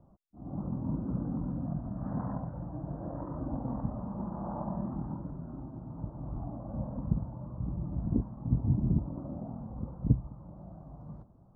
Apache helicopter flyover , windy day